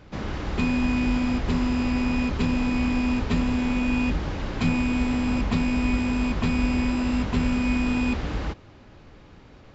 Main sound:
slide rail